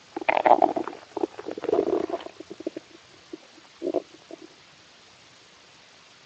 Stomach noises 1
Phone recorded stomach noises, cleaned up using audacity. Loopable & has silence between noises, so it should be pretty easy to cut.
body, vore, guts, stomach, digestion, human